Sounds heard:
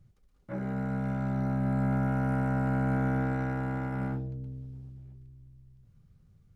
bowed string instrument, musical instrument, music